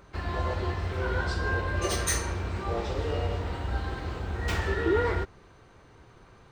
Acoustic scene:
restaurant